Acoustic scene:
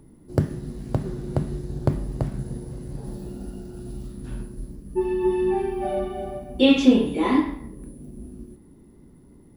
elevator